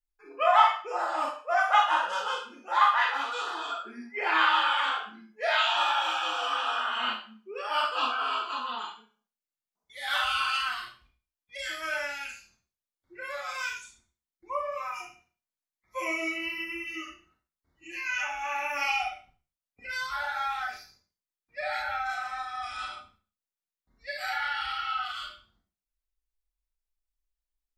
A desperate or crazy man yells with joy. Originally made for a castaway finding food
Yes, Male, Cheer